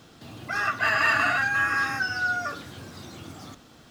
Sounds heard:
chicken and rooster, fowl, livestock and farm animals and working animals, animal